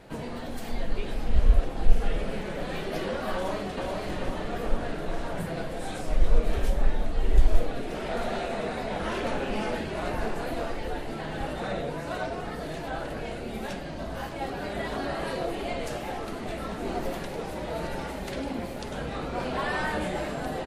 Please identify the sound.
Universidad Catolica Andres Bello Caracas. Cafe
UCAB Main Cafe. Spanish speaking students. Crowded. Recorded with Zoom H4.
Caracas, Bello, Montalban, Andres, Catolica, Cafetin, Universidad